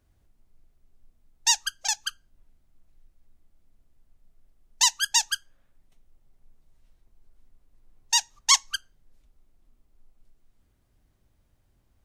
Dog Squeaky Toy - 2 Squeaks
A dog squeaky toy double squeaked.